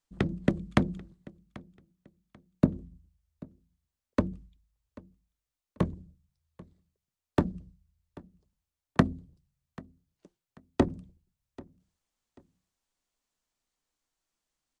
boat footsteps running hard Current
Meant to be footsteps on a boat, it's actually just pounding boots on a five-gallon plastic jug of water. This is a harder version with more clicky transients.
steps, gallon, shoe, foley, 5gallon, footsteps, walking, jug, fiberglass, footstep, step, handling, plastic, waterbottle, deep, walk, waterjug, boat